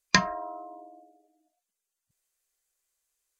Thin bell ding 1
A short, thin bell chiming.
chime, ding, dong